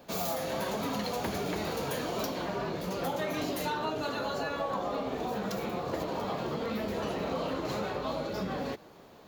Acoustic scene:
cafe